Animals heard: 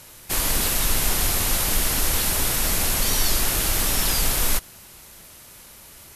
Hawaii Amakihi